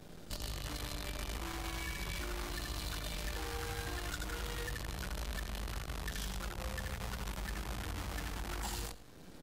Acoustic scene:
car